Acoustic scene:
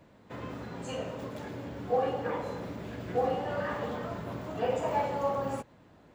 subway station